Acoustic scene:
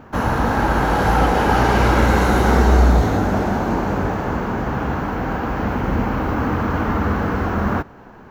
street